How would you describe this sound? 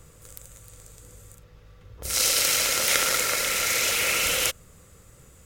Water evaporating once dropped onto a hot pan - take 2.
steam, evaporate, ice, kitchen, hiss, water